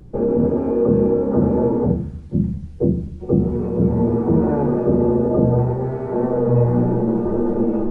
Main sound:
chainsaw